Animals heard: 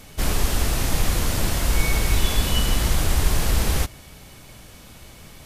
Hermit Thrush